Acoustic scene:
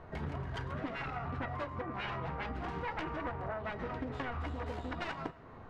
crowded indoor